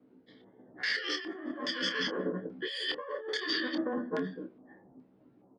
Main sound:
laughter